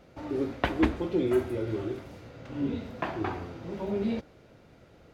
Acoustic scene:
restaurant